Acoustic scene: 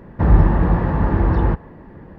car